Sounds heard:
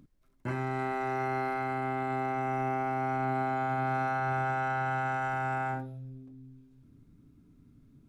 bowed string instrument, musical instrument, music